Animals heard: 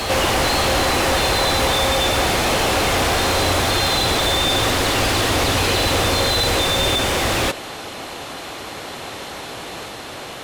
Black-capped Chickadee, Ovenbird